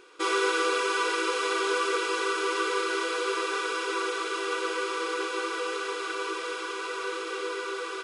Synth with reverb artifacts
Soft Synth with a huge reverb tail made with Ubermod.
Reverb, Huge, Light, Valhalla, Synth, Ubermod, Gothic, Artifact